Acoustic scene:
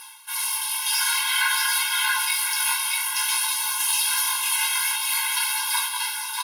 restroom